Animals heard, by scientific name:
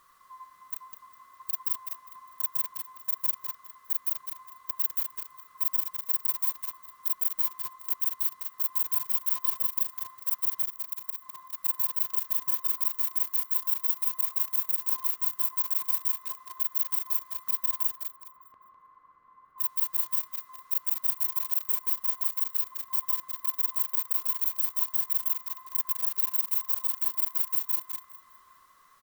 Sepiana sepium